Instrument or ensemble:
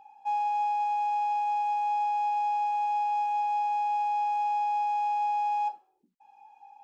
renaissance organ